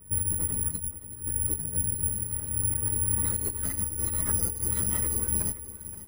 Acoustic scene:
bus